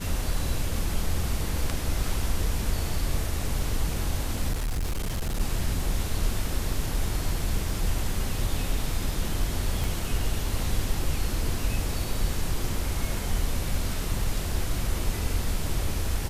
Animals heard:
American Robin